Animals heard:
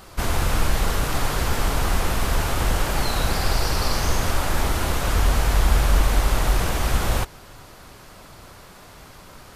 Black-throated Blue Warbler